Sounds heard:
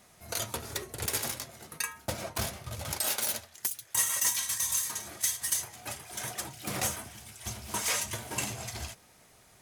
cutlery dishes, running water